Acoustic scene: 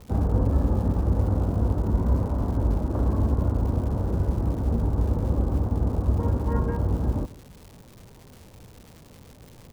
residential area